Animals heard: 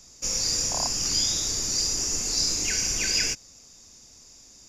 Buff-breasted Wren, Buff-throated Saltator, Ruddy Quail-Dove